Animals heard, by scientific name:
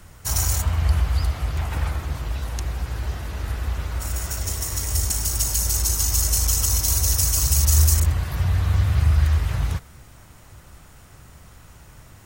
Gomphocerippus rufus